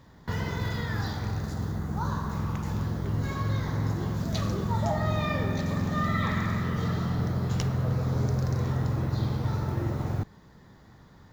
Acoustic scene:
park